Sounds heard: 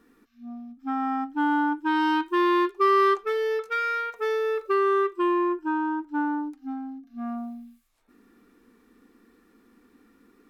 wind instrument and woodwind instrument, musical instrument, music